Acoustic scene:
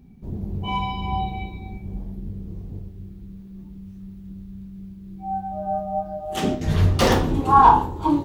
elevator